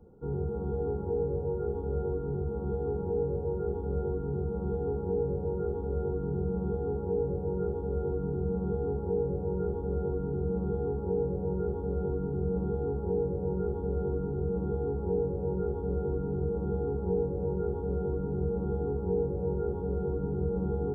Day 9 9th July Corsica S sinouft
Day 9. Very nice twinkling glow.
Edited in Audacity.
This is a part of the 50 users, 50 days series I am running until 19th August- read all about it here.